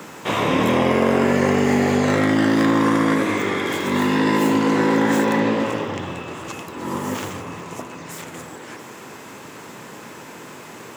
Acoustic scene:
residential area